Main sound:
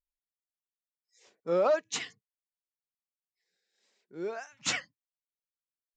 sneeze